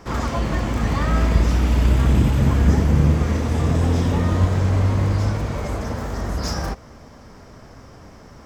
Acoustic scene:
street